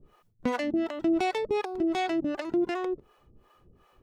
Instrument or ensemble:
acoustic guitar